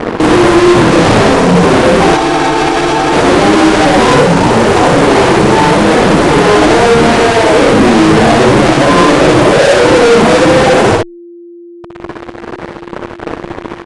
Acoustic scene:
restaurant